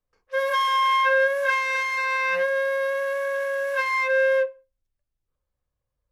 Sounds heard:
wind instrument and woodwind instrument, musical instrument, music